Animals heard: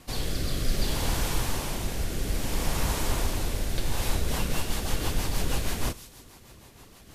Ovenbird, Scarlet Tanager